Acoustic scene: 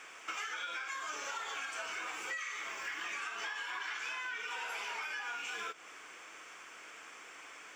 crowded indoor